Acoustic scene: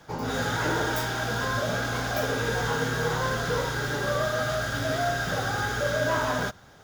cafe